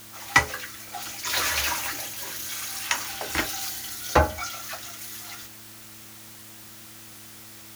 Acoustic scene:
kitchen